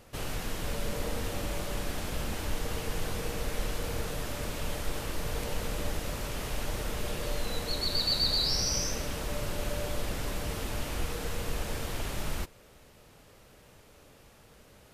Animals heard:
Black-throated Blue Warbler